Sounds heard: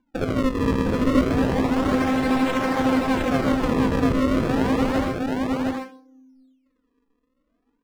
bowed string instrument, musical instrument, music